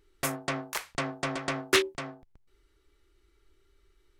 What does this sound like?
Food beats 3
Roland MC-303 drumkit.
old-school, mc303